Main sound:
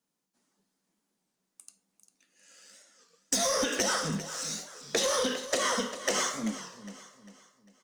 cough